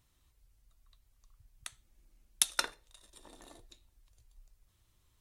Bottle Cap Pop
The sound of the cap being pried off of a beer bottle.
pop, cap, open, beer, bottle